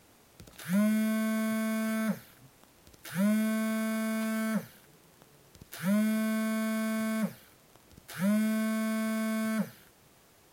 2 Vibrating mobile phone
Vibrating mobile on the table.
CZ, Czech, Mobile, Office, Panska, Vibration